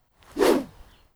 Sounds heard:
whoosh and swoosh and swish